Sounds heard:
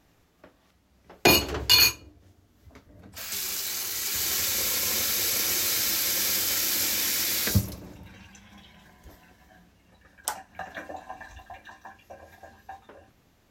cutlery dishes, light switch, running water